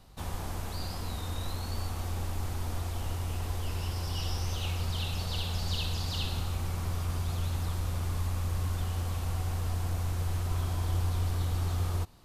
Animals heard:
Black-throated Blue Warbler, Chestnut-sided Warbler, Eastern Wood pewee, Ovenbird, Scarlet Tanager